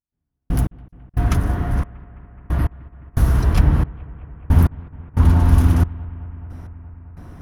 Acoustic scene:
car